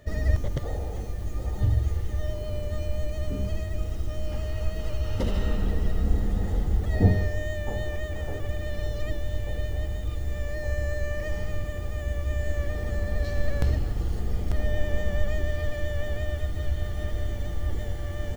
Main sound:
mosquito